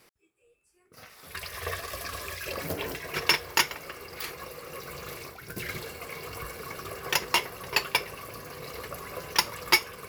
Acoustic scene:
kitchen